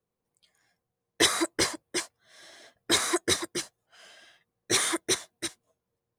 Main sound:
cough